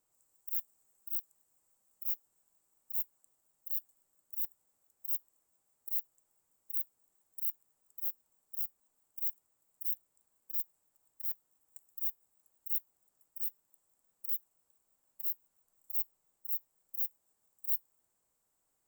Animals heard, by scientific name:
Ephippiger diurnus